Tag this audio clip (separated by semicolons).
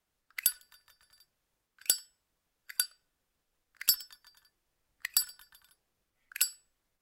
lid; lighter; metal; open; zippo